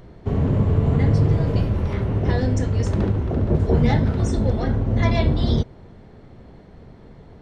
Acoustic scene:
bus